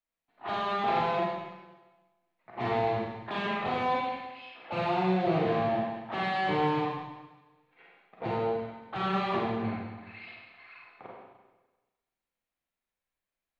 RH PunkyGuitarLoop(BPM85)
Original punky guitar loop
punk, chords, Guitar, grunge, solo, modern, loop